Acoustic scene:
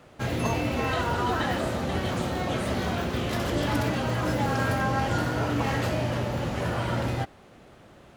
crowded indoor